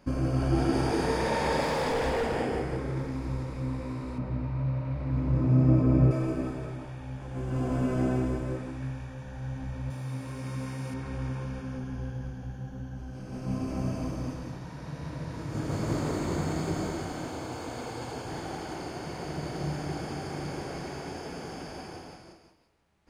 cw monk3
I made this from 10-12 different voices, stretch and reverb it. Just listen.
throat, tibet, vocal, sing, monk, synthesized, drone